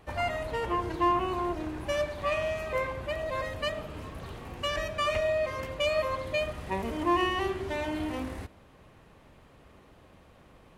One saxophone player playing Jazz in a streets of Mexico city
player, Saxophoner, Streets